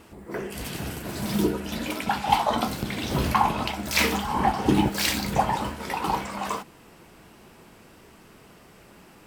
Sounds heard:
running water